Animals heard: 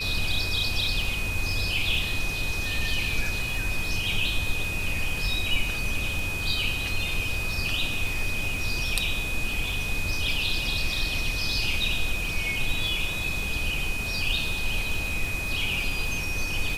Black-throated Blue Warbler, Hermit Thrush, Mourning Warbler, Ovenbird, Red-eyed Vireo